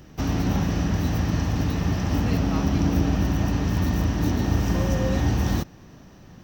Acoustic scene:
bus